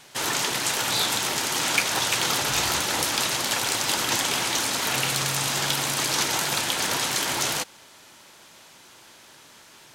This is a recording right next to water falling into a bucket while its raining.
I have a second recording of it been recorded at about 5 feet away that is also uploaded. Enjoy.